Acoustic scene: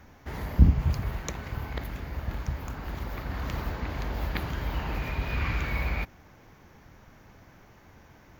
street